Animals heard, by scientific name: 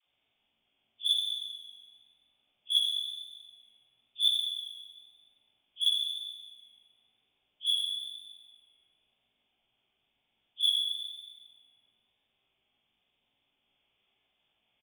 Phaneroptera nana